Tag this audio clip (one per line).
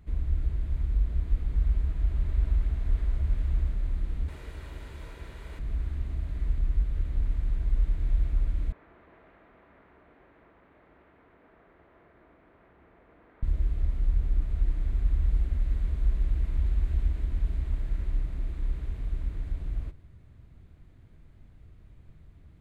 ferry
deck
field-recording
water
northsea
ship
binaural